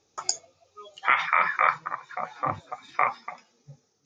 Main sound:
laughter